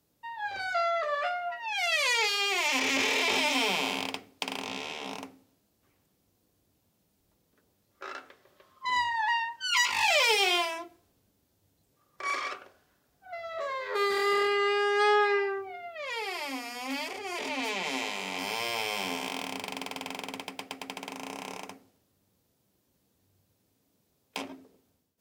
Creaking wooden door 03
Recorded in my bathroom, the wood door is pretty light. Opening.
with h5+sgh6
bright, close, creak, creaking, door, light, old, open, squeak, squeaking, squeaky, wood, wooden